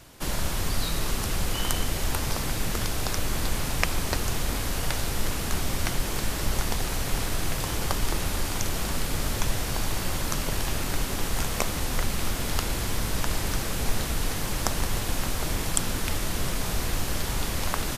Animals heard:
Black-throated Green Warbler, Blue-headed Vireo, Unknown